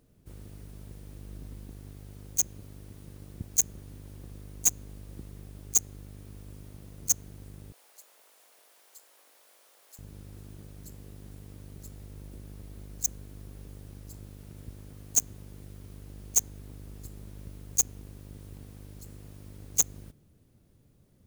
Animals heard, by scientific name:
Eupholidoptera garganica